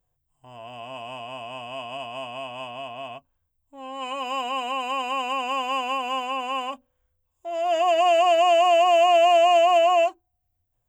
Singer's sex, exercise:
male, long tones